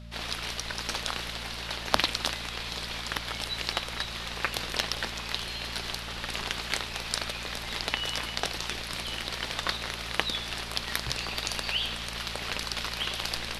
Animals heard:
Apapane, Iiwi